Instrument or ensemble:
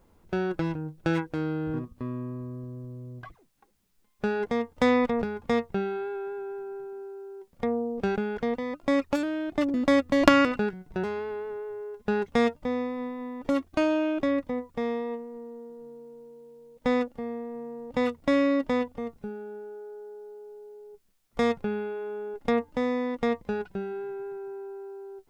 acoustic guitar